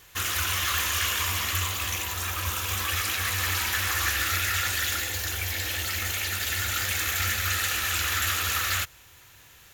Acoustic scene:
restroom